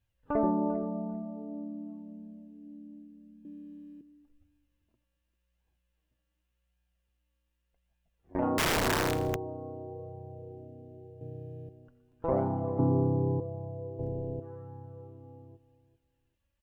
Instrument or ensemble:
electric guitar